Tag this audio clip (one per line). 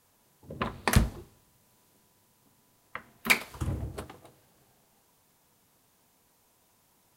close
door
fridge
open